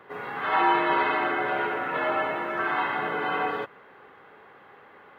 Seville's cathedral bells fading out. The sound was recorded one km away from source as reflected by a high wall, changes in volume are caused by changes in wind direction.